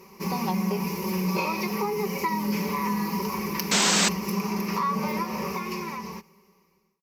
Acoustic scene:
cafe